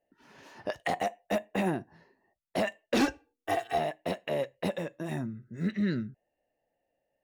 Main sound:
throat clearing